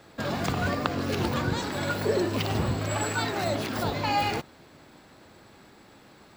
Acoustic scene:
park